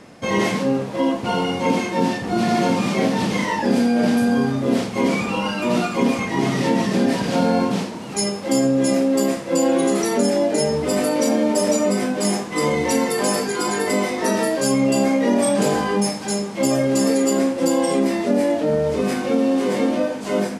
Carousel / Merry-Go-Round, Brighton Beach, UK
Recorded on a Zoom H2 while taking a walk along the prom in Brighton.
amusement, automaton, Brighton, carnival, carousel, fair, fairground, fun, hurdy-gurdy, merry-go-round, organ